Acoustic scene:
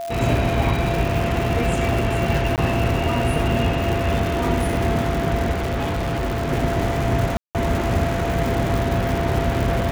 subway